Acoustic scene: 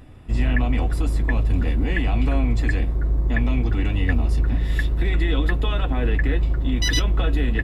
car